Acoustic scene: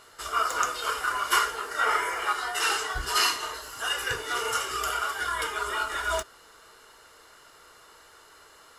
crowded indoor